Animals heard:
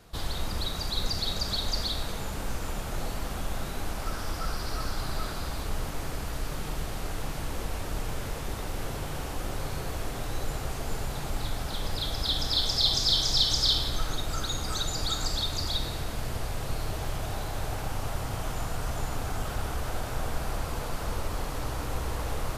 American Crow, Blackburnian Warbler, Eastern Wood pewee, Ovenbird, Pine Warbler